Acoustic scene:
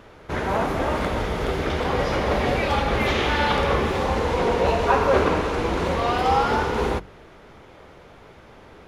subway station